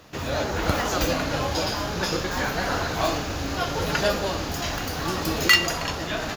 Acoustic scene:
crowded indoor